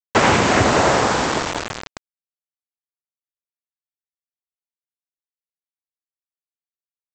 Gun Version 2 without forward bolt
This is the second version without the mechanical bolt. Maybe can be used for bolt action rifles.
Made this is ableton live, it is multilayered with the top end of a 9mm and the low/mid range of an ak47. Another carbine sound is faded in after the transients to give more sustain. Two reverbs fade in and out creating a smooth transition and blend. A little white noise is added for subtle sheen and air.
All the layers were grouped together into a single band compressor and ran through serum fx distortion and then into a krush distortion plugin for added fatness. A blending reverb was used to glue the sounds into the same space and ran into a final transient designer which is adding a little more snap and punch and clipping the excess transients off.